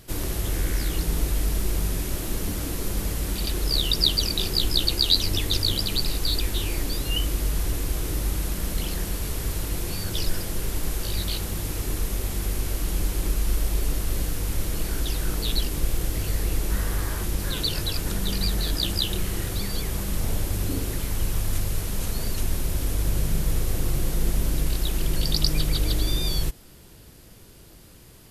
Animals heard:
Erckel's Francolin, Eurasian Skylark, Hawaii Amakihi